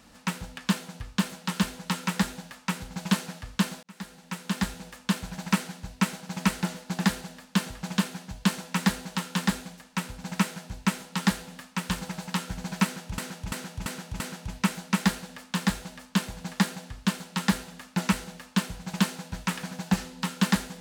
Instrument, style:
drum kit, neworleans